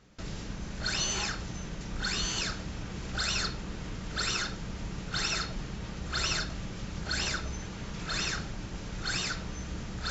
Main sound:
slide rail